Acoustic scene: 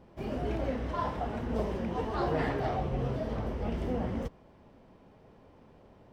subway station